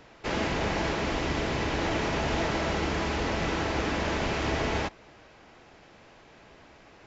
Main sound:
fan